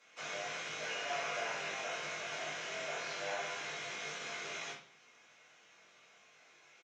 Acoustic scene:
subway